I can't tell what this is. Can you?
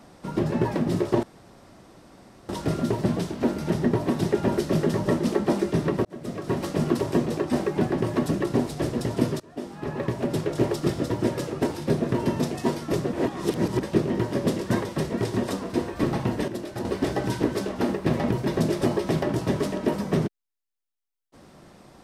A recording of improvised drum grooves from the "Drummer's Grove" drum circle in Prospect Park. Lots of different sized drums. A flute joins in partway through.
There's some wind noise but also some good, clear sections.
Taken on 5/20/18 with a Zoom H1 handheld recorder.